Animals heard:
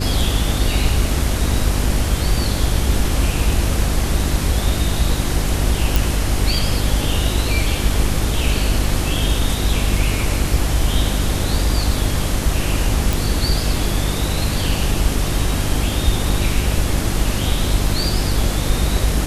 Eastern Wood-Pewee, unidentified bird